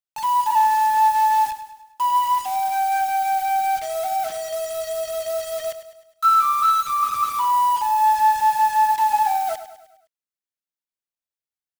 Native American flute de-noised and de-breathed
De-noised and de-breathed from SpawnofSirius. Original:
music, flute, e-minor, native-american